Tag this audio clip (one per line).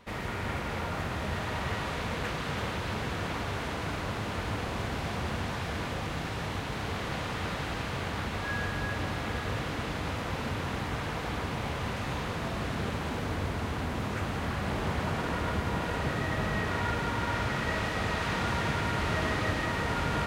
town
hinterhof
yard
soft
citysounds
fire
fireservices
stadtgeraeusche
field
brigade
berliner
recording
feuerwehr
neighborhood
windig
wind
backyard